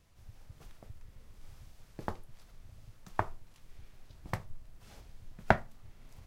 footsteps inside a house